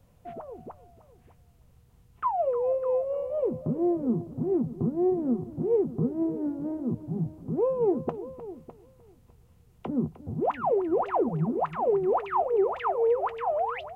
Sounds made with a theremin